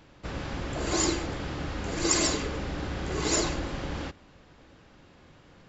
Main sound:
slide rail